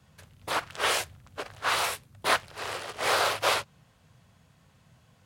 Torka skor på matta
The sound of me wiping my shoes on a rug.
rug, shoes, wipe